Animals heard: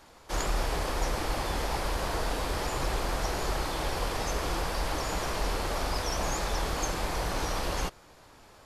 Cabanis's Wren